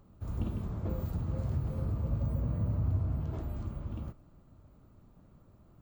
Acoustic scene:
bus